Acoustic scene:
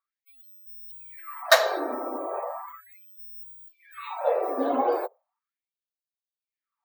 cafe